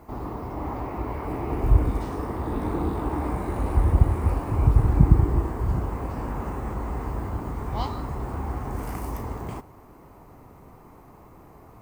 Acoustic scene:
park